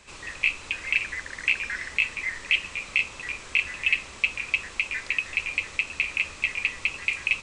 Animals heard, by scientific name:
Boana bischoffi, Sphaenorhynchus surdus